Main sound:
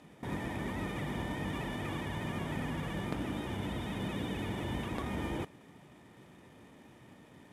mosquito